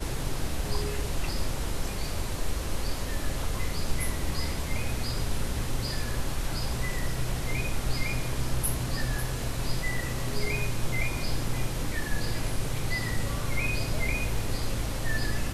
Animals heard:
White-tipped Dove, Yellow-backed Oriole